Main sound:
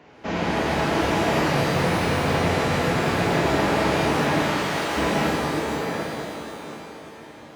fan